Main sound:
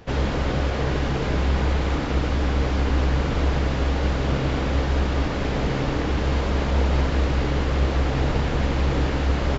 fan